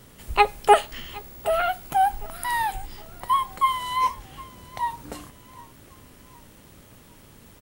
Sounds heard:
speech, human voice